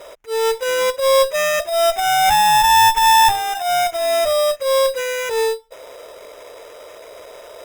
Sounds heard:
wind instrument and woodwind instrument, musical instrument, music